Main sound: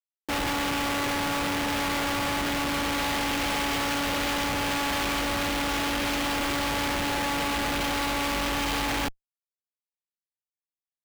fan